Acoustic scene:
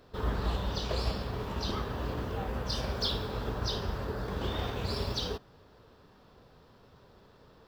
residential area